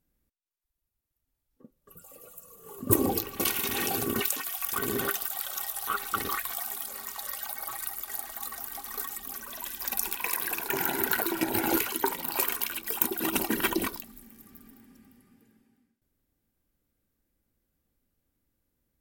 flushed it
Flushing an old toilet